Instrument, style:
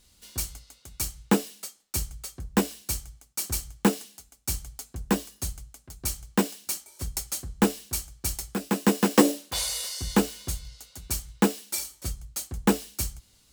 drum kit, rock